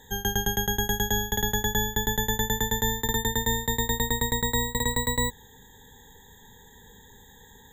Pitch Paradox UpBeat
This is an example of the 'pitch paradox' with rhythm, listen to the rising pitch, and it seems to keep rising forever, which is impossible, hence the paradox :)